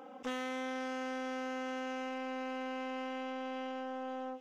Alto Sax C4
The C4 note played on an alto sax
alto-sax, jazz, instrument, sampled-instruments, woodwind, sax, music, saxophone